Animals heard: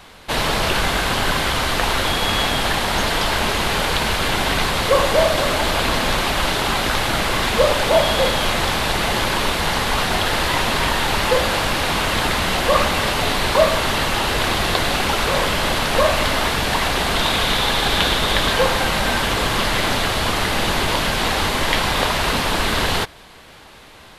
Dusky-capped Flycatcher